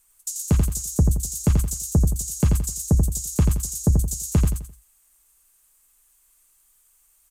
Simple House Drum Loop (125 BPM)
drums, house